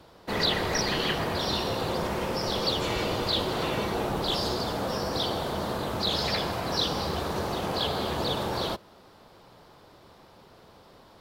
Town Sounds Birds Car 2
A bit more of my boring town. Recorded in the morning 9AM. Recorded with Edirol R-1 & Sennheiser ME66.
birds, car, passing, bird, cars, morning, town, singing, village, nature